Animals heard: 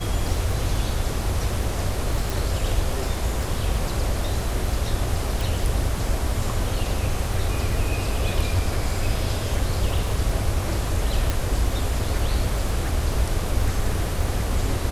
Song Sparrow